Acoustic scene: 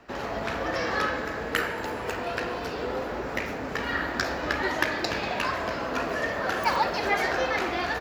crowded indoor